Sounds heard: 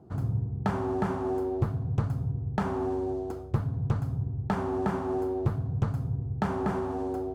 bass drum, snare drum, drum kit, drum, percussion, musical instrument, music